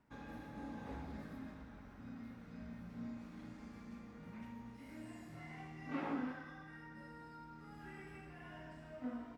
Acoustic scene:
cafe